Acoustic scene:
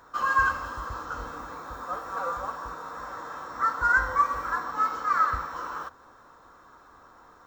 park